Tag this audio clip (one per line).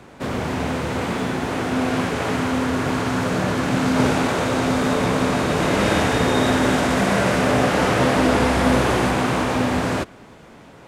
monte
ambience